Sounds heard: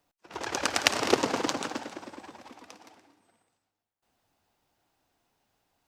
bird, wild animals, animal